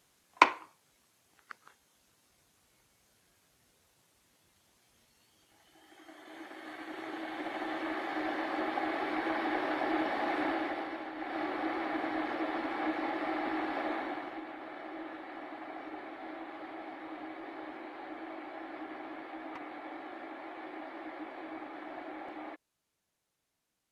Teapot boiling 2 record20151219011512
sounds of teapot. Recorded with Jiayu G4 for my film school projects. Location - Russia.